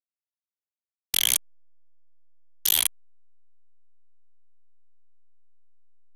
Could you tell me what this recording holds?
Winding up a kitchen clock. Recorded straight to the pc, I added some reverb later.
winding-up, windup